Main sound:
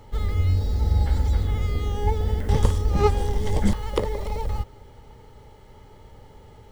mosquito